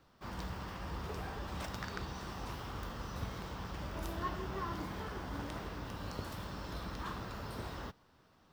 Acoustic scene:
residential area